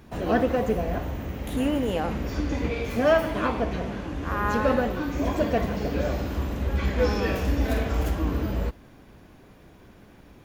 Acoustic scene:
subway station